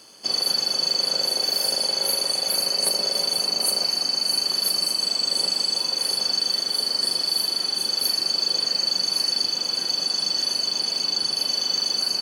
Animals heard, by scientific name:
Mecopoda elongata